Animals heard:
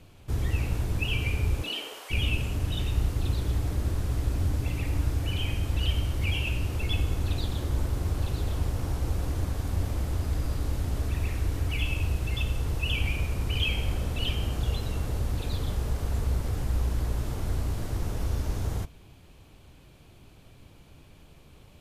American Robin